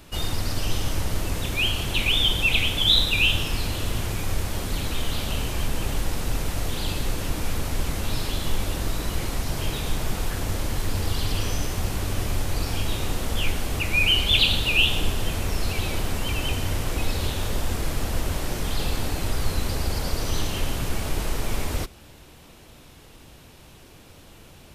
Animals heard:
Black-throated Blue Warbler, Blue-headed Vireo, Scarlet Tanager